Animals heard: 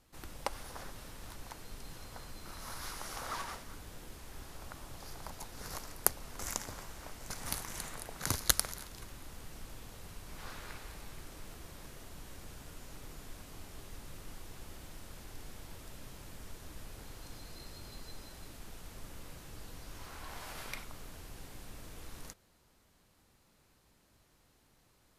Yellow-rumped Warbler